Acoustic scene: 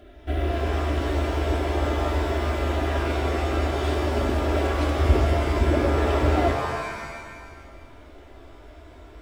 street